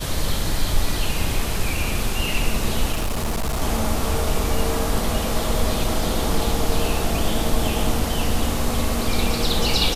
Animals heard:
American Robin, Ovenbird